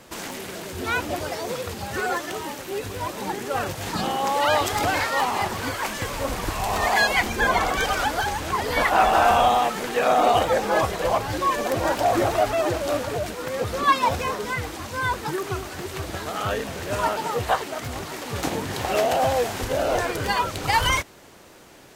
Omsk Victory park 8
Athmosphere in the Victory park, Russia, Omsk. Deep in the park, lake. People bath. Hear cries of joy, gurgling, water splashes. Obscene vocabulary.
XY-stereo.
Omsk, Russia, athmosphere, gurgling, joy-cries, lake, noise, obscene-vocabulary, victory-park, voices, water, water-splashes